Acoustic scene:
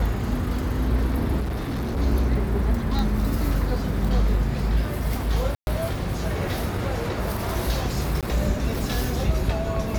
street